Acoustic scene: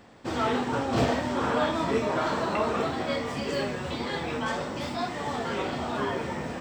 cafe